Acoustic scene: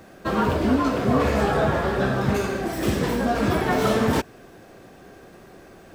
restaurant